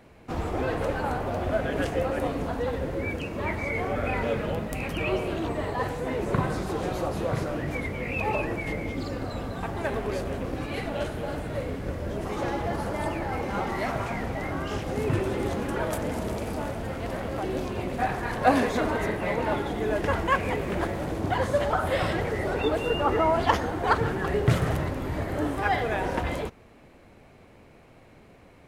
Recording in a public square outside Vivaldi church in Venice. Kids playing soccer, Italian speech, birds, tourists.